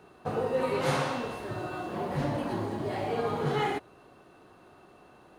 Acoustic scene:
crowded indoor